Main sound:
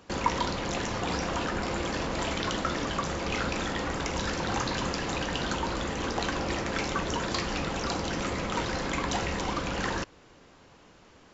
pump